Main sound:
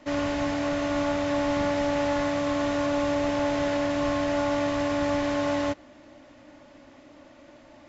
fan